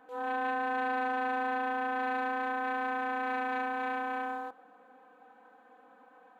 One of several multiphonic sounds from the alto sax of Howie Smith.
multiphonic, sax, howie, smith